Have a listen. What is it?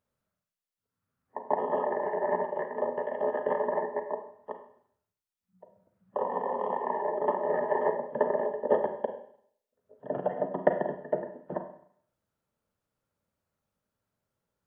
Slow wooden creaks x5
A recording of a frog noisemaker much like this one with the pitch lowered and some subtle reverb added.
Suitable for old houses or wooden ships creaking.